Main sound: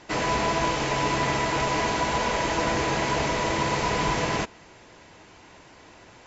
fan